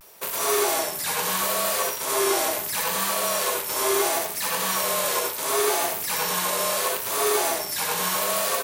defective machine L38 m
Simulation of a defective screeching machine